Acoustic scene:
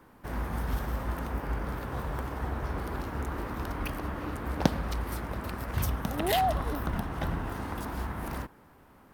residential area